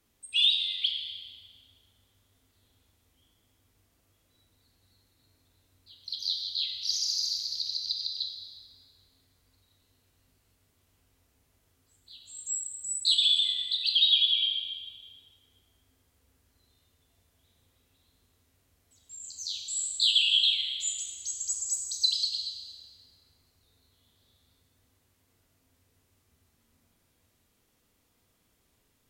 Punarinta, laulu / Robin, redbreast, clear song, singing in a quiet environment, parabolic mic (Erithacus rubecula)
Punarinnan puhdasta, kirkasta laulua hiljaisessa ympäristössä. Äänitetty peilimikrofonilla. (Erithacus rubecula)
Äänitetty / Rec: Analoginen nauha, Nagra, Peilimikrofoni / Analog tape, Nagra, Parabolic mic
Paikka/Place: Suomi / Finland / Liljendal
Aika/Date: 1973
Bird, Birds, Birdsong, Field-recording, Finland, Finnish-Broadcasting-Company, Linnunlaulu, Linnut, Lintu, Luonto, Nature, Punarinta, Resbreast, Robin, Soundfx, Suomi, Tehosteet, Yle, Yleisradio